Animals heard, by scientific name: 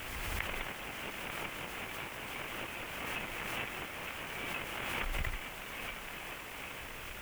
Platycleis affinis